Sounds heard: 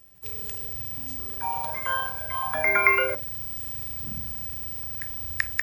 phone ringing